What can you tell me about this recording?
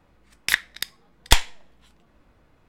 Beer can opening